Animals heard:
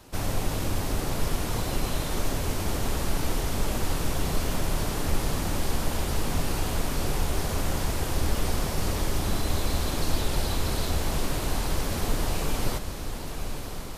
Black-throated Green Warbler, Ovenbird